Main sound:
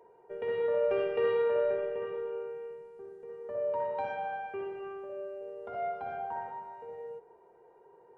piano